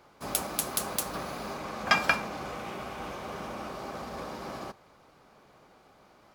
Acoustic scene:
kitchen